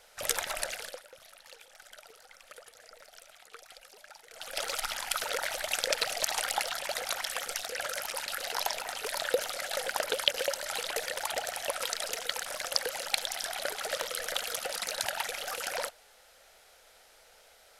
water trickle 1
A small stream in the forest pouring over some rocks with an interesting sound. Loops quite seamlessly.Recorded with Zoom H4 on-board mics.
environmental-sounds-research, stream, field-recording, water, flow, trickle, river